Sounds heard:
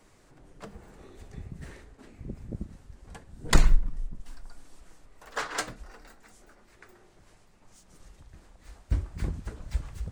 door open close, footsteps